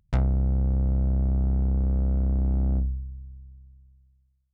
This is a recorded bass sample played with the mopho x4.